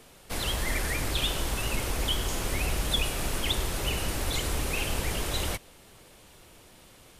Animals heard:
Black-headed Grosbeak